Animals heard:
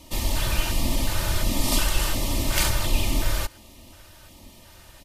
Red-eyed Vireo